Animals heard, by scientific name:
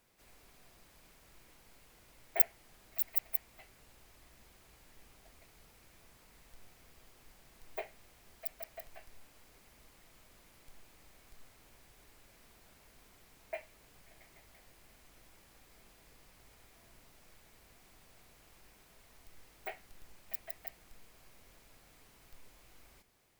Poecilimon antalyaensis